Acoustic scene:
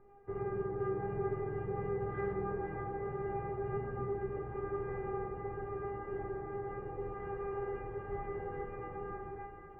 elevator